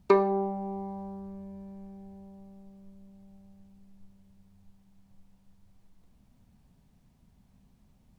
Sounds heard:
bowed string instrument, musical instrument, music